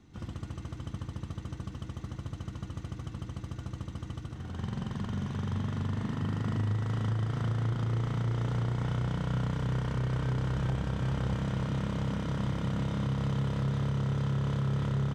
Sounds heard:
engine starting, engine